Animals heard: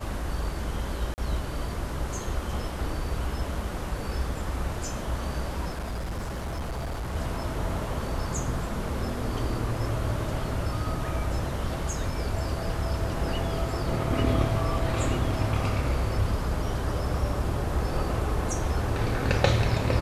Rufous-capped Warbler